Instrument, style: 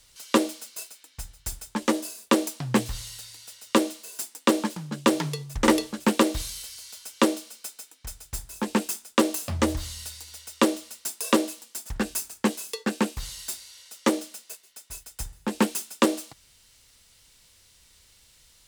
drum kit, rock